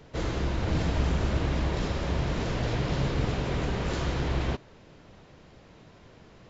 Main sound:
fan